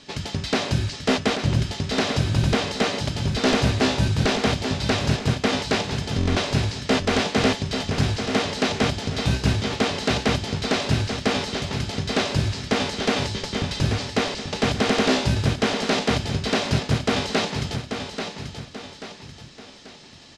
drumloop rework (slices) with vst slicex combination + vst dbglitch
vst edison - soundforge 7 (recording final sample)